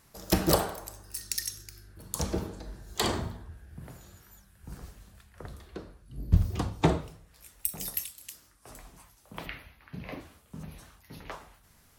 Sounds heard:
door open close, footsteps, keychain